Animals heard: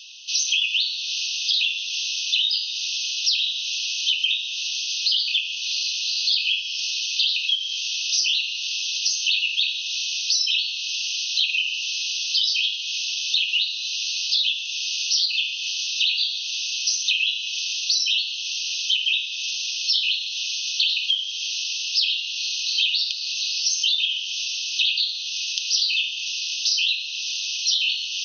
Black-throated Blue Warbler, Red-eyed Vireo